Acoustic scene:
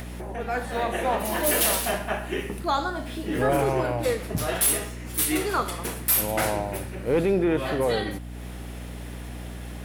crowded indoor